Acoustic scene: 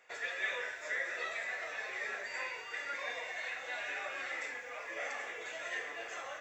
crowded indoor